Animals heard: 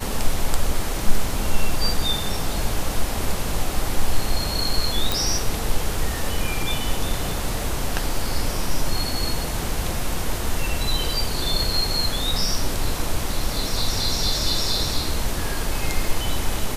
Black-throated Green Warbler, Hermit Thrush, Ovenbird